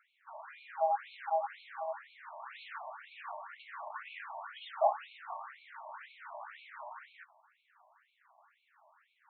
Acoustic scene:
elevator